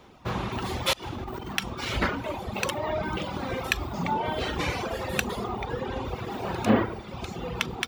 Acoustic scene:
restaurant